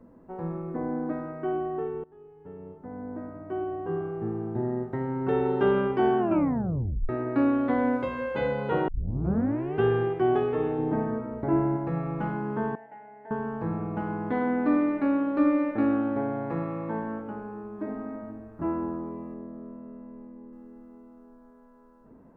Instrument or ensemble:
solo piano